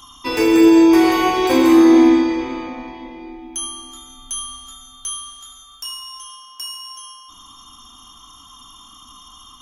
A short sad horror music track.